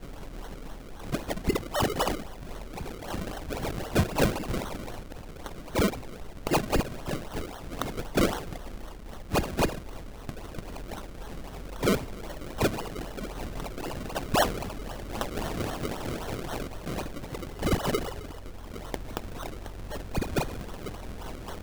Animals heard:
Hawaii Amakihi, Iiwi, Red-billed Leiothrix